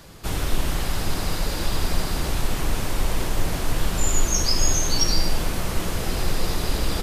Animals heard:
Brown Creeper, Dark-eyed Junco